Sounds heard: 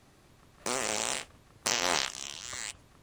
fart